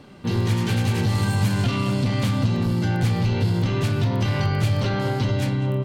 Hard Rock Route - Club Old Radio
Music Sheet AI generated: Payne, Christine. "MuseNet." OpenAI, 25 Apr.
and
I rewrote it.
SFX conversion Edited: Adobe + FXs + Mastered
Music
Bass, Beat, Blues, Broadcast, Cinematic, Club, Drum, Drums, Electric-Guitar, Film, Guitar, Hard-Rock, Kick, Movie, Music, Noise, Piano, Radio, Rock, Sample, Station